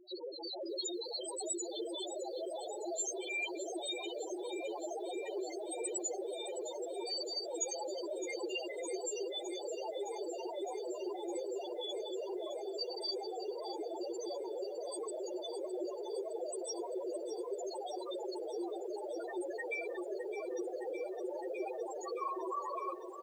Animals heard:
Black-capped Chickadee, Black-throated Green Warbler, Ovenbird